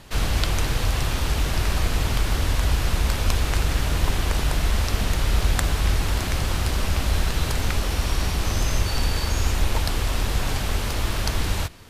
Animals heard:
Black-throated Green Warbler